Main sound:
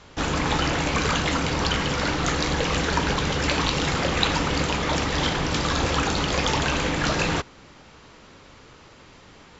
pump